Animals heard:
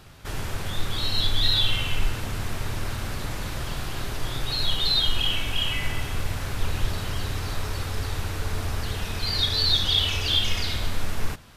Ovenbird, Red-eyed Vireo, Veery